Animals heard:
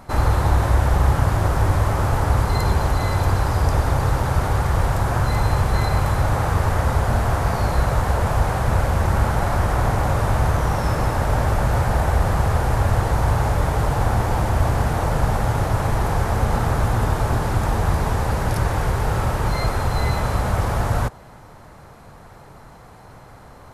Blue Jay